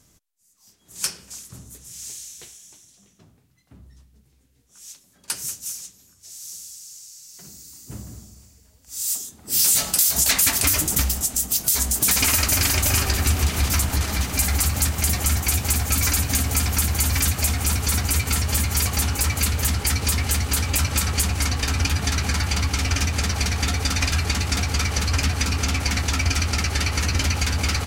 Tractor Wallis Cub 1915
Sounds from the engine of a Wallis Cub,
recorded on February, 19th 2015,
at Traktormuseum in Uhldingen at Lake Constance / Germany
Wallis Cub facts:
Year: 1915
Engine: 4 Cylinder, 12919ccm, 44 Horsepower
Weight: 3797kg
(one of only 6 existing machines worldwide)
field-recording, wallis, agriculture, tractor, walliscub, museum, engine, traktormuseum